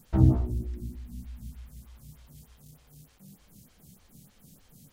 Low Tom Of God Wet 013
kit, drum, tom, pack, set, realistic, drumset, low